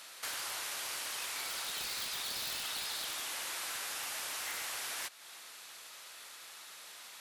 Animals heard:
Common Yellowthroat